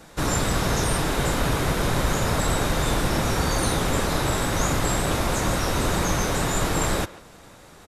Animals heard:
Steely-vented Hummingbird